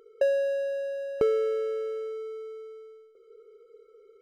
A simple and short 2-tone chime.
microphone, ring